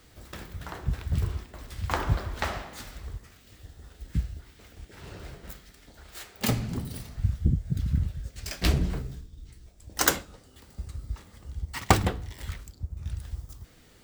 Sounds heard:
door open close, footsteps, keychain